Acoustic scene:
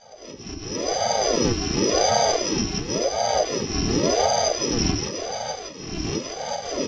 subway